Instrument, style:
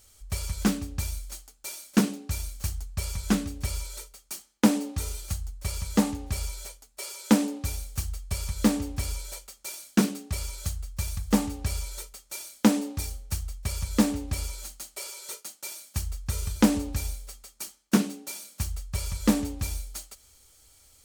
drum kit, hiphop